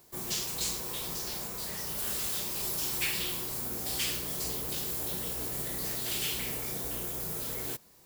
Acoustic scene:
restroom